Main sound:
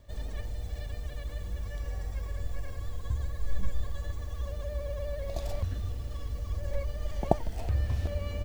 mosquito